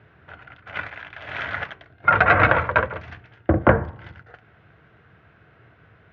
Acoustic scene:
kitchen